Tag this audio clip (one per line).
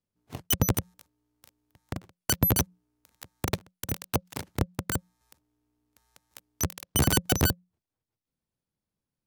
beep
computer
glitch
bleep
pop
interference
electronic
digital
click
noise
blip